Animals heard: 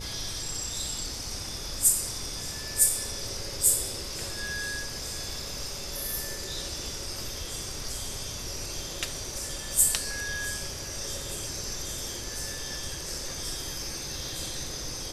Buff-throated Woodcreeper, Little Tinamou